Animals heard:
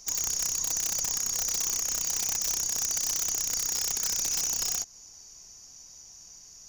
Black-faced Antthrush, Buff-breasted Wren, Gray-fronted Dove, Plumbeous Pigeon, Striped Woodcreeper